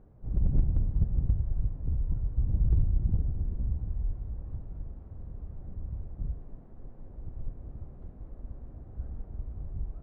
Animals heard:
Canada Goose